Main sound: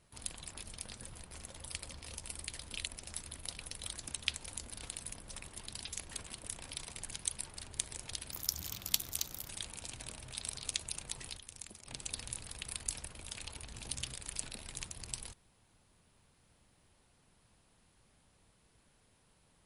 rain